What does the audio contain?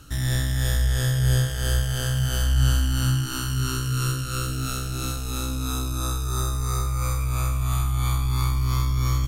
Oscillating saw
Made on a Waldorf Q rack